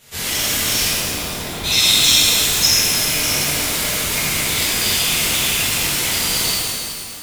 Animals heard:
Chestnut-throated Apalis